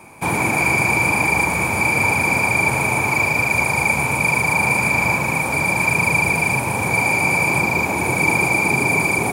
Cricket in bush 2
Recording of the Prague ambiance in the evening.
Recorded at night in august, on the Prague periphery. Crickets, cars, trams in distance, steps, sirens.
Recroded with Sony stereo mic on HI-MD
prague, evening, praha, cricket, city, night, amb